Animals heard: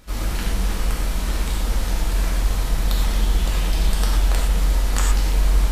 Purple Finch